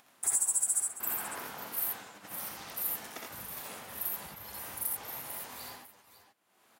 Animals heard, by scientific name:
Tettigonia cantans